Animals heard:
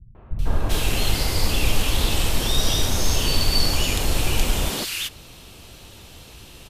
Black-throated Green Warbler, Red-eyed Vireo